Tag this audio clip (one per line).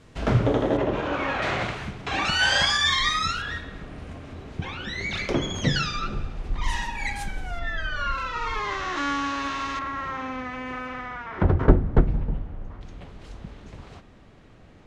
cathedral
church
door
gate